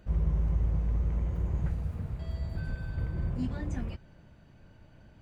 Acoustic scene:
bus